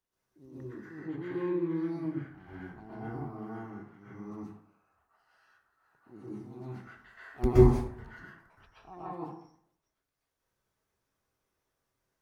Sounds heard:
dog, domestic animals and pets, animal